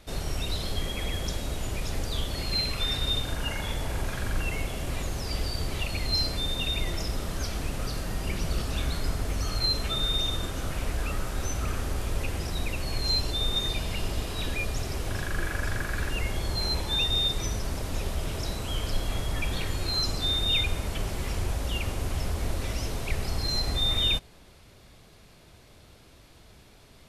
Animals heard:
American Crow, Black-capped Chickadee, Gray Catbird, Song Sparrow